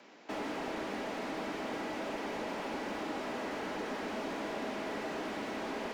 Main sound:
fan